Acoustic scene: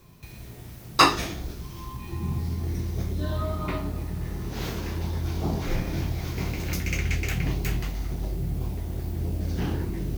elevator